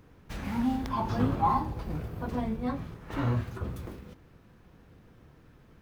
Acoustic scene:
elevator